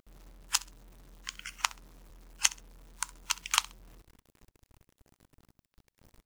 Cable Connection
Plugging in a cable.